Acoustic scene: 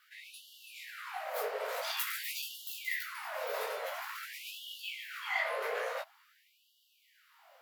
elevator